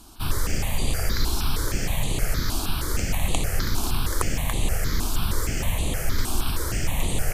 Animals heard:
Black-throated Green Warbler, Eastern Chipmunk, Ovenbird